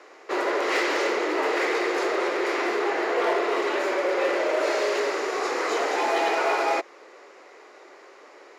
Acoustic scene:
subway station